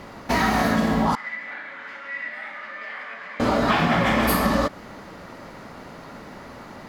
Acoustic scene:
crowded indoor